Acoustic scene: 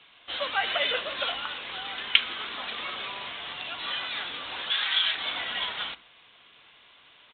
park